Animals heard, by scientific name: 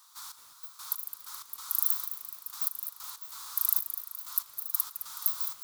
Ancistrura nigrovittata